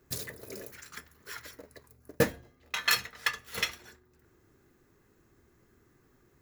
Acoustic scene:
kitchen